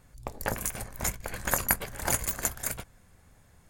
Looking for knife